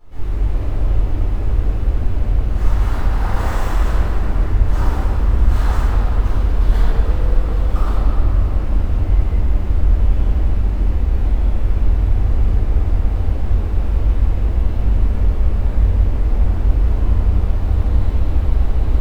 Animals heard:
Ovenbird, Red-eyed Vireo